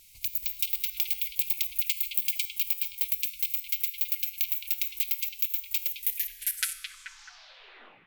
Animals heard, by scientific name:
Poecilimon mytilenensis